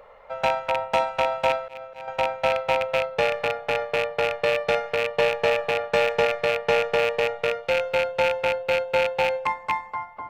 Song5 PIANO Fa 3:4 80bpms
80, beat, blues, bpm, Chord, Fa, HearHear, loop, Piano, rythm